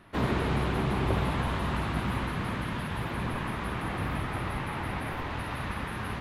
23.07.12 cricets and cars
23.97.2012: recorded at night near of Warta river in Poznań (Poland). Intense sounds of passing by cars, trucks and tramways mixed with thecrickets music. Recorder - zoom h4n (internal mikes).
car, cricets, grasshopper, meadow, noise, park, Poznan, road, street, tramway, truck